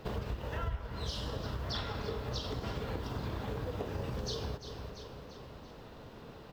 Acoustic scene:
residential area